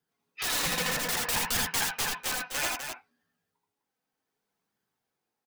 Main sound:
laughter